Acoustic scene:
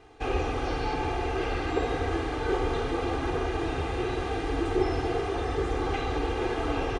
subway station